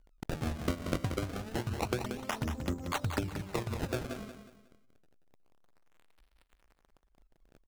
I used a blues base to do this loop, I highly recommend to change the bpm's to achieve a better result
If you use this piece I'd love to see your work!